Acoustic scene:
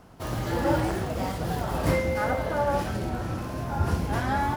crowded indoor